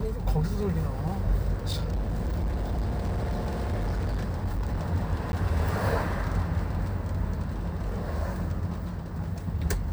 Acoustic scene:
car